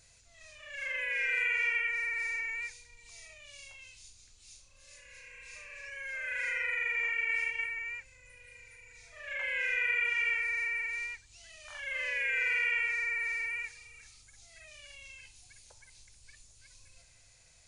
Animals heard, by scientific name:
Physalaemus albonotatus, Physalaemus nattereri